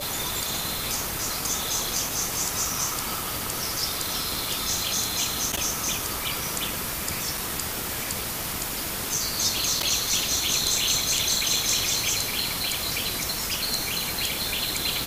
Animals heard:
Chestnut-throated Apalis, Gray Apalis